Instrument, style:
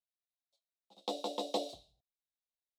drum kit, afrocuban